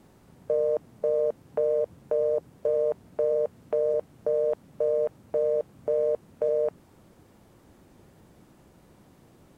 08/01/2018 found tapes excerpt 6
Excerpt from one of two microcassettes; I forgot when/where I found them so I'm using the date of upload as a point of reference.
Lo-fidelity busy signal beeping tone.
answering, beep, found, foundsound, machine, phone, sound, telephone, tone